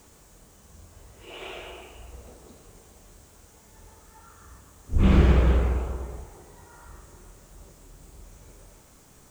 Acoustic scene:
elevator